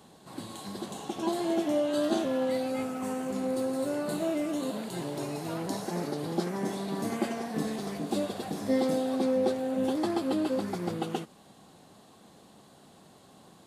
Central Park Jazz
A small jazz band playing with bird song and people chatting
ambience, band, birds, central, city, field-recording, jazz, live, new, nyc, park, people, street, through, walking, york